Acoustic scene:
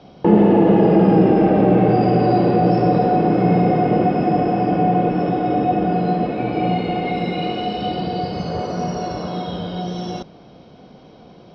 subway station